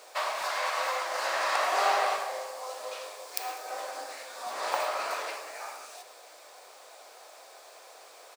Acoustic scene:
elevator